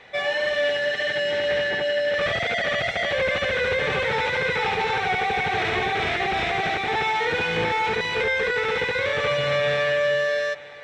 Chopped up pieces of a guitar solo stripped from a multritrack recording of one of my songs. Rogue electric strat clone through Zoom guitar effects.
environmental-sounds-research, solo, electric, guitar